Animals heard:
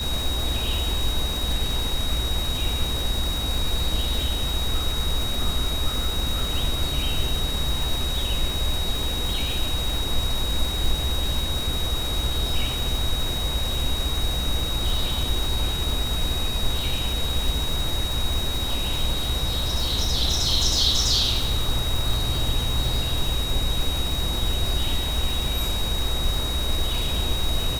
Ovenbird, Red-eyed Vireo, Scarlet Tanager